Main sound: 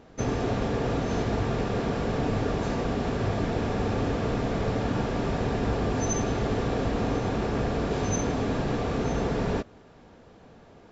fan